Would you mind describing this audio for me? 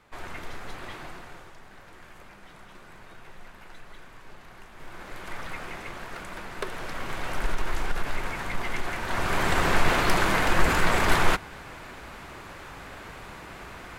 Short clip of heavy rain and birdsong.
Recorded with a rode NT-5 placed outside window pointing down towards gazebo roof.
Used Compression on sample
Raindrops, England, birds, Outside